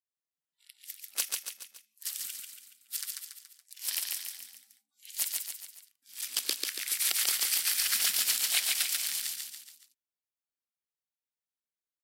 Garlic cloves
Some cloves of garlic being tapped, rubbed together, shaken.
Microphone: Zoom H2
crumple, crunchy, food, garlic, kitchen, tap